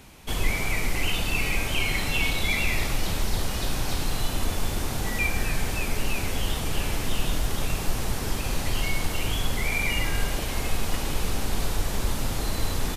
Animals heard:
Black-capped Chickadee, Ovenbird, Rose-breasted Grosbeak, Scarlet Tanager, Wood Thrush